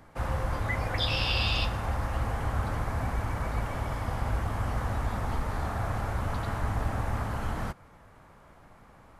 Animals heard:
Red-winged Blackbird, White-breasted Nuthatch